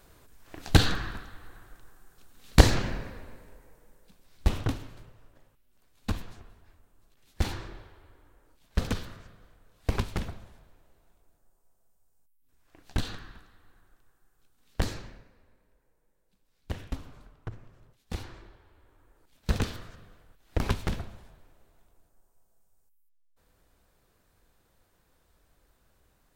CLARKS Punches Hits heavier big boxing
reverb heavy body blows and falls.
punch, impact, thud, hit